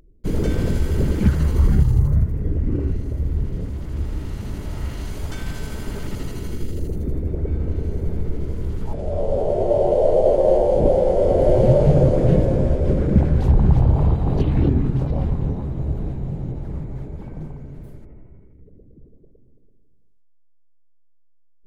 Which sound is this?
a sound from underwater depths? a submarine? a metallic object hitting a sea-rock? this is an excerpt from experiment in modeling underwater sound environment and underwater listening experience. no recordings were used here. main sound generators for the underwater effect were frequency-modulated sinewaves with carefully tuned amplitude envelopes. these went through a fluctuating reverb effect and a custom-designed FFT-based filter. the repetitive metallic sound on top is basically whitenoise through a bank of bandpass filters, with some varying feedback leakage, delay and some other tweakings.
artificial-space, competition, effect, sound-design, synthesis, water